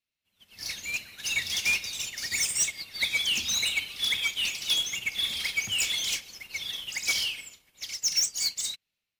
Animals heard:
White-browed Robin-Chat, White-browed Sparrow-Weaver